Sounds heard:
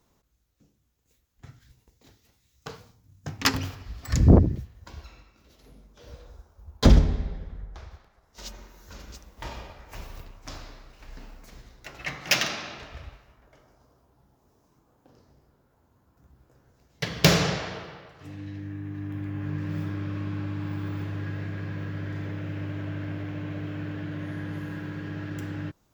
door open close, footsteps, microwave